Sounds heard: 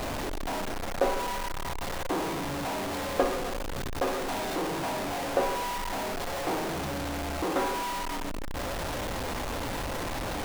snare drum, drum, percussion, musical instrument, music